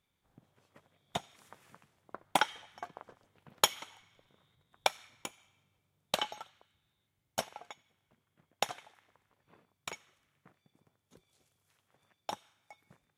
Pick axe striking rocks #2
Pick striking rocks at road cutting, Leith, Tasmania, shovel put down at start. Recorded on a Marantz PMD 661 with a Rode NT4 at 11:35 pm, 15 Feb 2021, Take 2
dig, Field-recording, pick-axe, rock, shovel